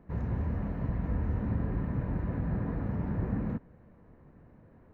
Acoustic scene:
car